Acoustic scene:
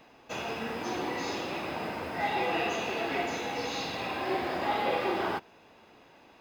subway station